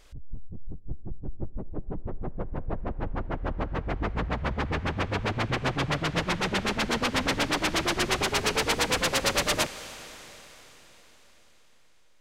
Helicopter sound made using LFO on VST synth
helicopter, LFO